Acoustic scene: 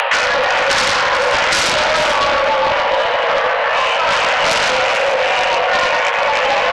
cafe